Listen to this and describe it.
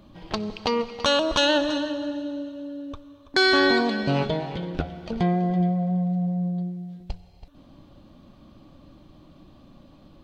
guitar.coda06
a short coda played with Ibanez electric guitar, processed through Korg AX30G multieffect (clean)